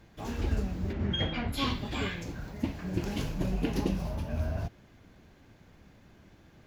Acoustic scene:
bus